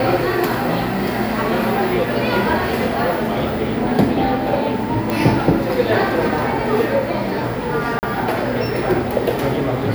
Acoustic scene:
cafe